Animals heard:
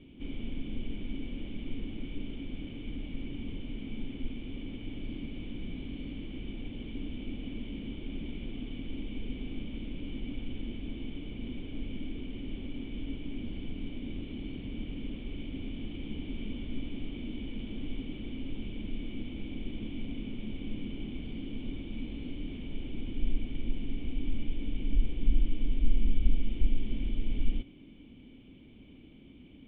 Eastern Wood pewee